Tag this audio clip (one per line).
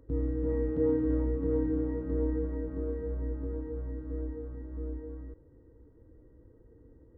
synthesizer
Ambient
Sound-Design
Cinematic
Filtered
Atmosphere
Synth